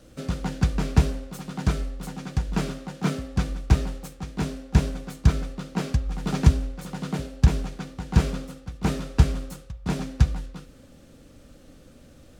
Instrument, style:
drum kit, jazz